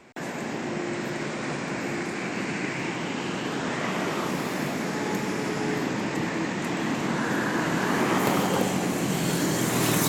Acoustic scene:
street